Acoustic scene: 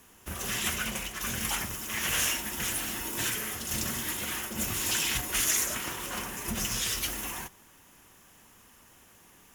kitchen